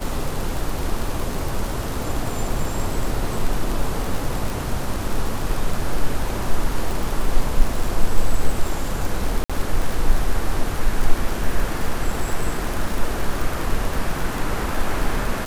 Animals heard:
Golden-crowned Kinglet